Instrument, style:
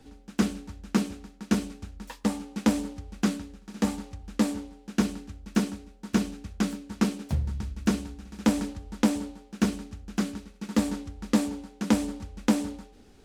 drum kit, neworleans